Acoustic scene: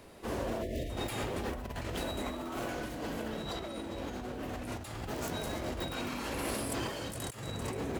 subway station